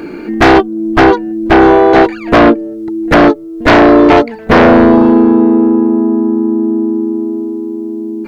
guitar chord rhytam 2
fusion, pattern, guitar, acid, groovie, funk, licks, jazz, jazzy